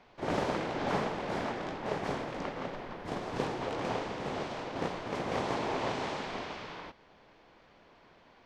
January 25, 2009
Chinese Lunar New Year's Eve, Dali Street, Wanhua District, Taipei.
Garbage truck playing Beethoven's "Für Elise" summons neighbors for the last trash pick up before the holiday. Folks in a nearby park set off impressive explosions. Raw.